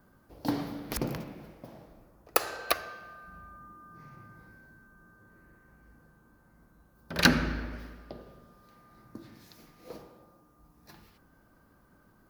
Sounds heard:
bell ringing, door open close, footsteps